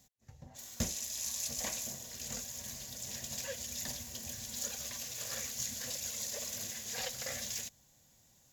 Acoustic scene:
kitchen